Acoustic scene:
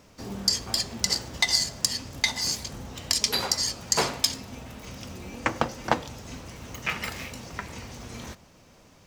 restaurant